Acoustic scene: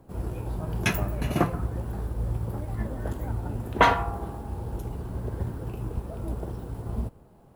residential area